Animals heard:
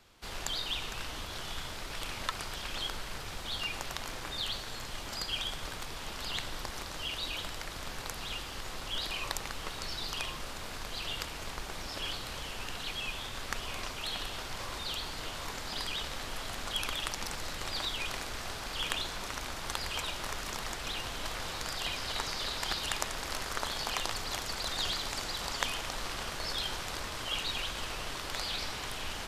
Ovenbird, Red-eyed Vireo, Scarlet Tanager